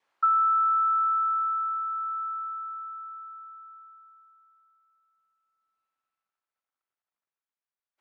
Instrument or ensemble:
vibraphone